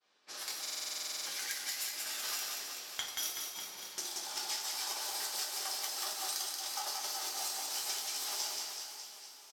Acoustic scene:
kitchen